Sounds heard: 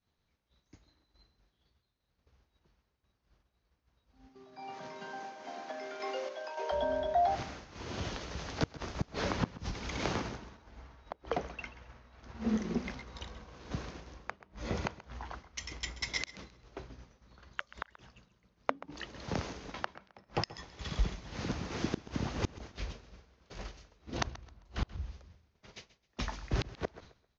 phone ringing, window open close